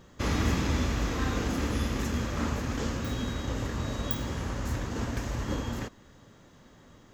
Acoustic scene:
subway station